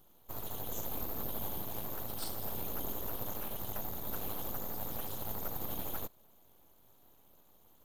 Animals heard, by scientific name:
Boana raniceps, Leptodactylus labyrinthicus